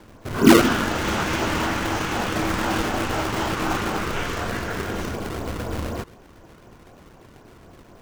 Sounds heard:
toilet flush, domestic sounds and home sounds